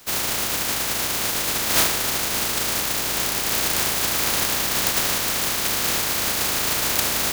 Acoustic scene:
street